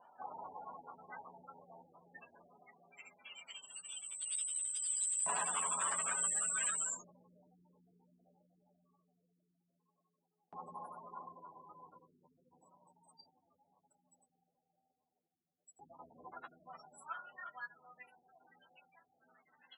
130916 General Paz y Panamericana
field-recording of a bus ride in Buenos Aires, Argentina.